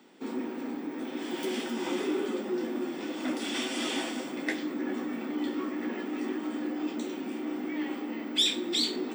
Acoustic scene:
park